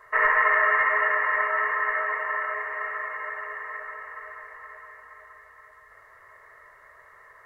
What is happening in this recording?
ice cave
A single percussive hit with reverb resembling an icy cavern.
cave, cold, hit, ice, reverb, single